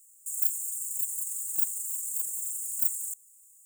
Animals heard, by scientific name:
Pholidoptera griseoaptera